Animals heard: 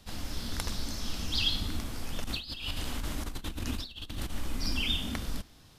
Ovenbird, Red-eyed Vireo